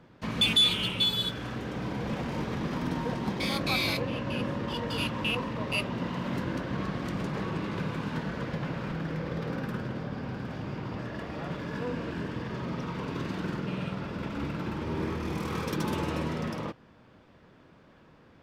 motorcycles
Recording from july 2011. I was in a computer camp in Ferrarra (italy). I was in the town with my friends when a lot of motorcycles came to the road. Recorded with Nokia N95.
Italy, horn, engine